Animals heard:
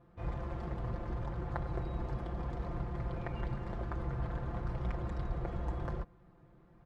Black-capped Chickadee, Wood Thrush